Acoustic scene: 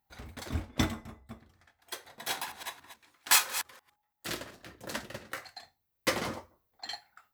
kitchen